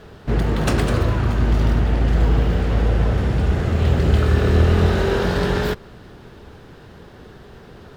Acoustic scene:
residential area